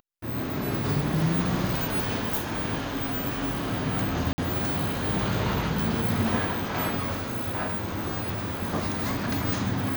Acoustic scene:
bus